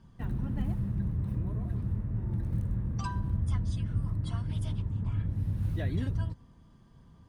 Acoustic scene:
car